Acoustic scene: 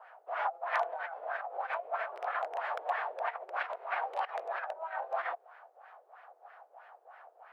crowded indoor